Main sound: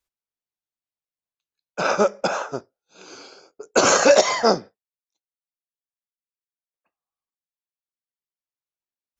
cough